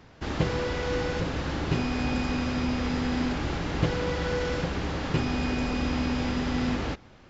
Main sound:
slide rail